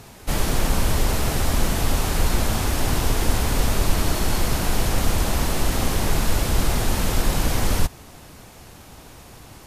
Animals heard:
Black-throated Green Warbler